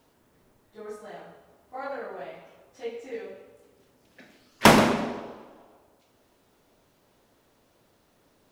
A metal door slam in empty staircase.
slam, door, window